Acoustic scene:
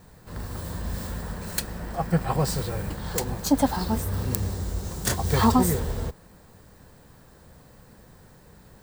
car